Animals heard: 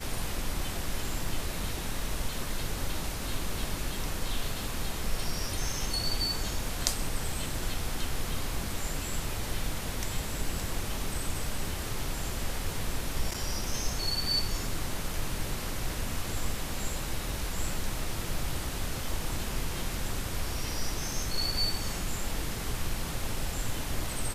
Black-throated Green Warbler, Golden-crowned Kinglet, Red-breasted Nuthatch